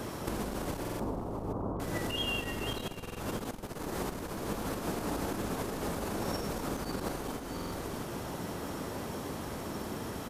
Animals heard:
Hermit Thrush